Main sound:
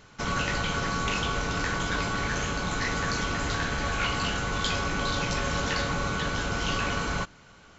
pump